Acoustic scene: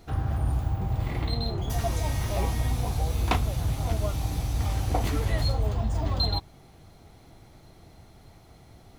bus